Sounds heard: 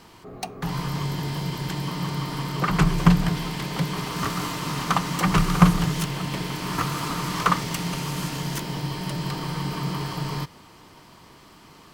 printer, mechanisms